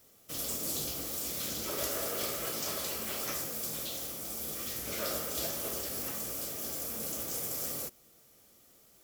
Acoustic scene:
restroom